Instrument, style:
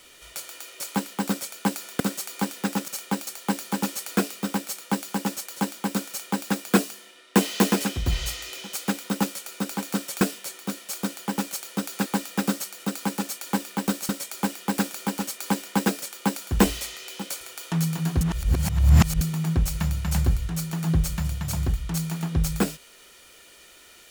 drum kit, jazz